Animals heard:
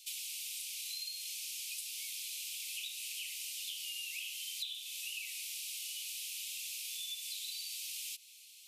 Black-headed Grosbeak, Hermit Thrush